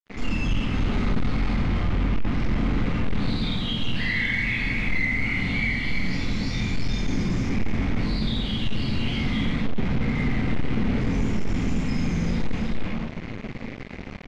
140809 Neuenburg Courtyd Morning R
Early morning in the courtyard of Neuenburg Castle, located above the German town of Freyburg on Unstrut.
Birds are singing, some light traffic from the town can be heard in the distance.
These are the REAR channels of a 4ch surround recording.
Recording conducted with a Zoom H2, mic's set to 120° dispersion.
4ch, ambiance, ambience, ambient, architecture, atmo, atmosphere, background-sound, bird, birds, castle, early, Europe, field-recording, Freyburg, Germany, morning, nature, Neuenburg, surround, traffic